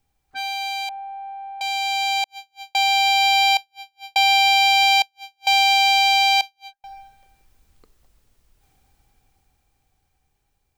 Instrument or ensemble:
accordion